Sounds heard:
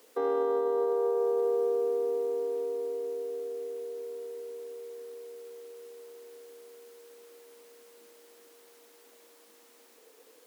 strum, guitar, plucked string instrument, musical instrument, music